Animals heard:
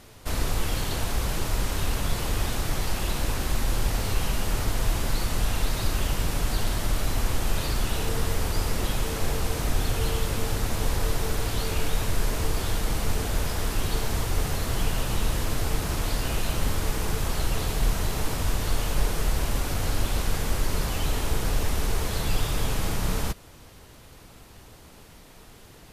Red-eyed Vireo